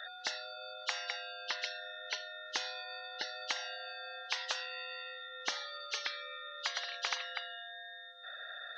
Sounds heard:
chime, bell